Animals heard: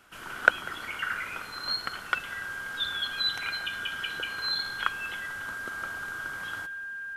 Apapane